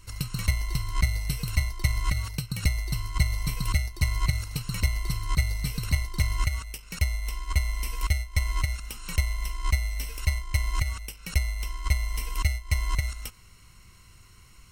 Flowers Simplistic Beats 4
The same beat processed with fx in Audacity.
cute, hip-hop, beat, clave, 808, wtf, funny, lo-fi, surreal, weird, loop, odd, roland, little, simple, rap, cowbell, freaky, breakbeat, minimal, funky, claves, 909, peculiar, rythm, eccentric